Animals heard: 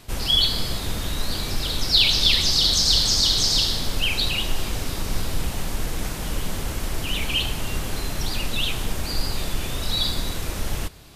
Blue-headed Vireo, Eastern Wood pewee, Hermit Thrush, Ovenbird, Red-eyed Vireo